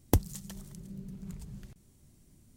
rock falls with ambience BG sound
rock falls on the ground with the background ambience sound
falling, hit, rock